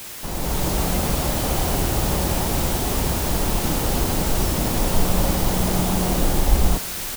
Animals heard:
Red-winged Blackbird